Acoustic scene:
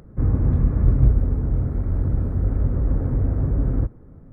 car